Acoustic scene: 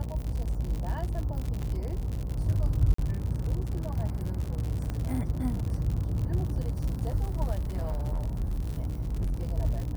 car